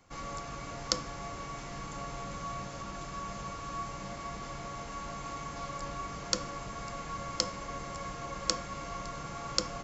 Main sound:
valve